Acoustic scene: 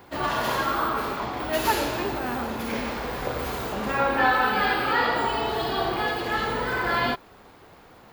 cafe